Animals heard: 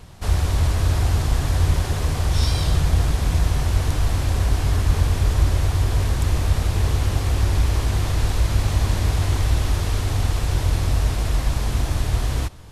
Gray Catbird